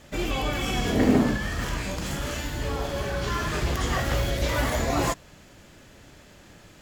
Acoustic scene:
restaurant